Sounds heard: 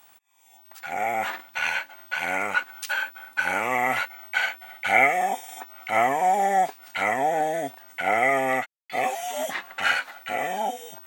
dog, domestic animals and pets, animal